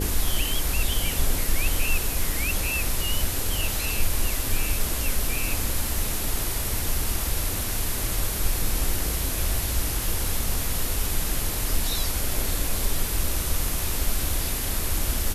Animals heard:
Chinese Hwamei, Hawaii Amakihi